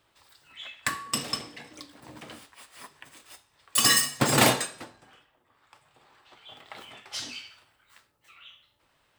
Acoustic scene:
kitchen